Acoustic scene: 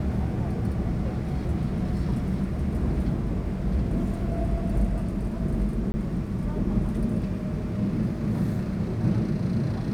subway